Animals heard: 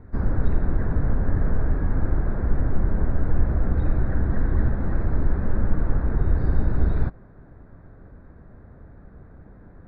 American Robin, Black-and-white Warbler, Chestnut-sided Warbler, White-throated Sparrow